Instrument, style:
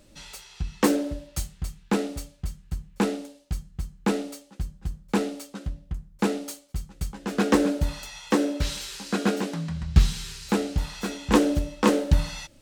drum kit, rock